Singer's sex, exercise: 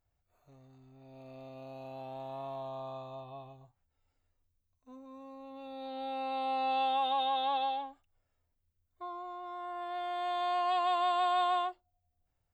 male, long tones